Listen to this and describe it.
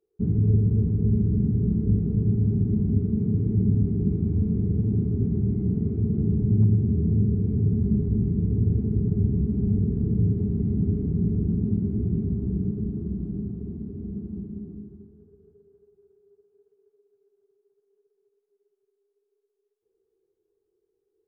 Dissonant Winds
A cool effect starting out with a Minor second tone tapering off with drone.
Atmosphere, Background, Cinematic, Dissonant, Drone, Electronic